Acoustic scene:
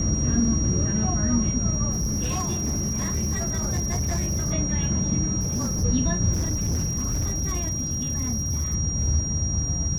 bus